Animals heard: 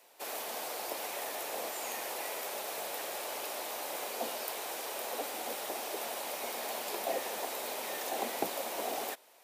African Emerald Cuckoo